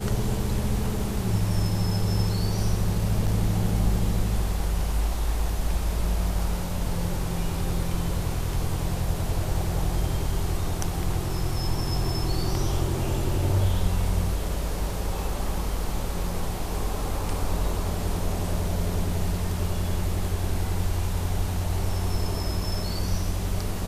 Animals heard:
American Robin, Black-throated Green Warbler, Hermit Thrush